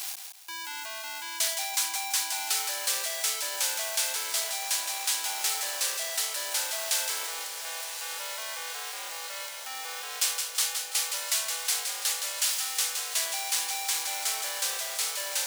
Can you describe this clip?
Pixel Song #8
free, Loop, music, Pixel